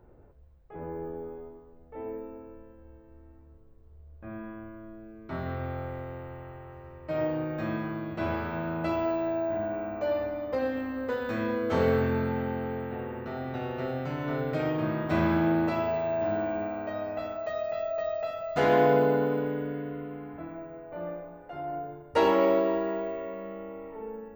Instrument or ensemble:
solo piano